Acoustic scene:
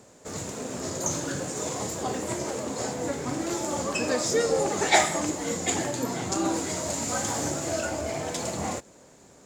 crowded indoor